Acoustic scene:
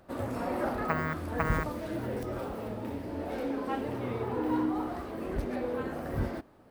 crowded indoor